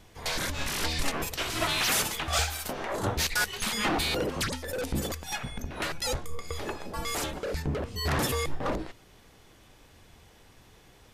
taken fast
noise, harsh, synth, synthesizer, modular